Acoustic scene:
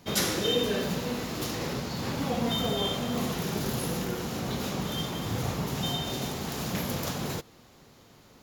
subway station